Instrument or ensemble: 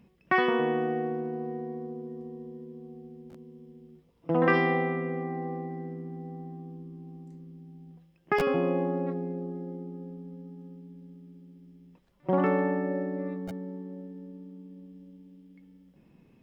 electric guitar